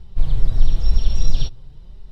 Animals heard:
Black-throated Green Warbler, Ovenbird